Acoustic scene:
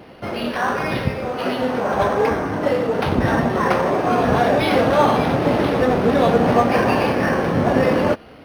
subway station